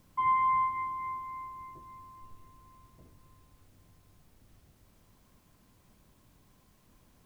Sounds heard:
piano, keyboard (musical), musical instrument, music